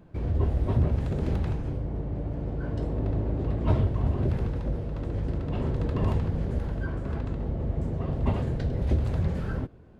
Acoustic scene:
bus